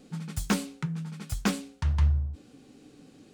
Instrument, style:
drum kit, funk